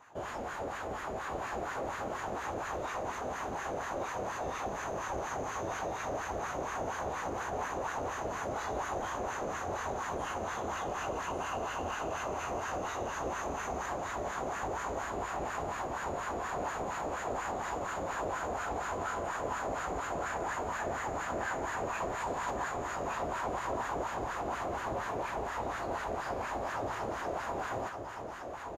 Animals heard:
American Crow, Pileated Woodpecker